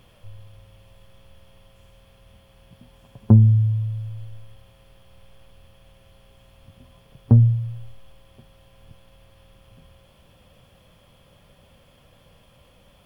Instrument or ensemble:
electric guitar